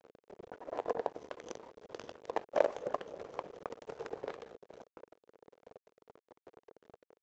Tumbling Sewing Basket
The parts inside a wicker sewing basket tumbling close to the mic.